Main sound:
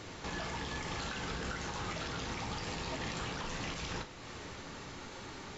pump